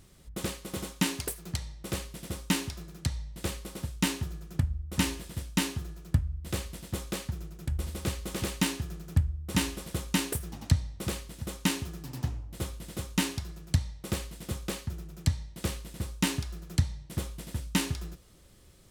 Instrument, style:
drum kit, latin